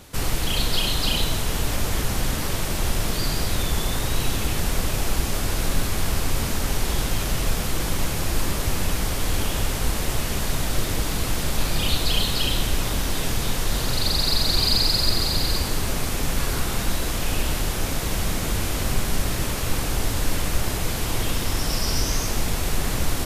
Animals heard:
Black-throated Blue Warbler, Eastern Wood pewee, Mourning Warbler, Pine Warbler